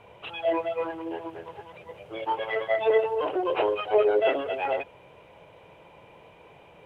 Orchestral Phone Message 10
recorded on a phone, mysteriously, as a message on my answering machine. I have no knowledge as to who recorded it, where it was recorded, or whether it came from a live performance or not. All of the segments of this set combine sequentially, to form the full phone message with the exception of this, and the following sample. There was a momentary pause in the message that contained a short, fumble sound as it stopped, followed by a brief period of silence, and then another, nearly identical fumble sound as the music began to play again. if you are interested in the fumble sounds, they are labled "Phone Bump [1-5]"
bad, bass, cello, cheap, dirty, glitch, glitchy, message, orchestral, phone, recording, viola, violin